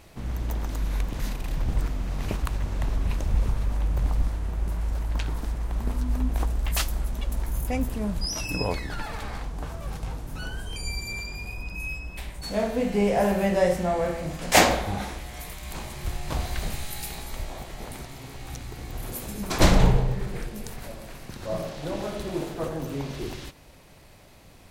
Walking into my apartment building Sunday afternoon while everyone waits for the elevator
apartment-building, buzzer, door-close, entrance, field-recording, footsteps, lock-and-key